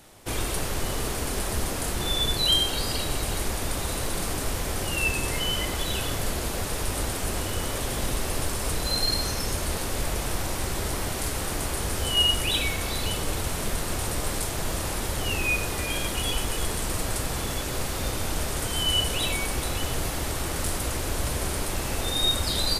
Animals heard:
Hermit Thrush